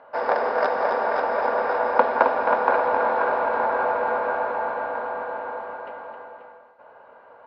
Horror CookieMonster count3
A whole ton of reverb and delay on some found-sound recordings.
dub, fx, horror, reverb, scary